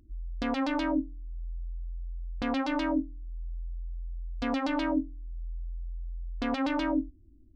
Some recordings using my modular synth (with Mungo W0 in the core)
Analog, Modular, Mungo, Synth, W0